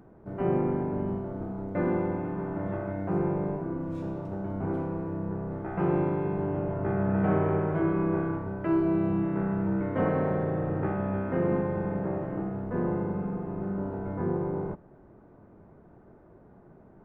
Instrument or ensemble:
solo piano